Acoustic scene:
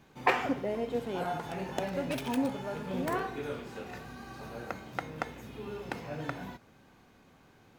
cafe